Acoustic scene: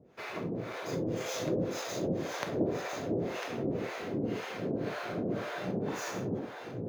subway station